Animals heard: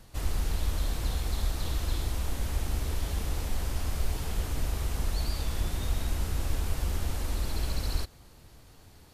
Eastern Wood pewee, Ovenbird, Pine Warbler